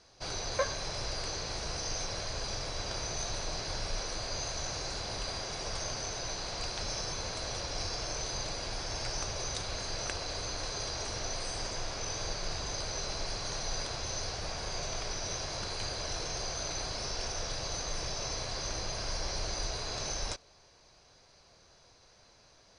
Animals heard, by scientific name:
Boana faber